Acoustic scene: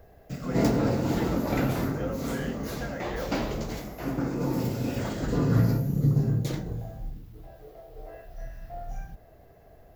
elevator